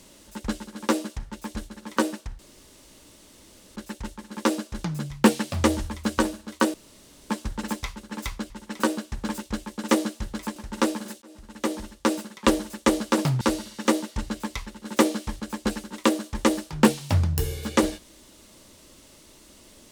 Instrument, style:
drum kit, latin